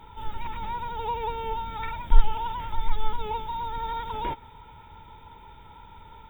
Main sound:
mosquito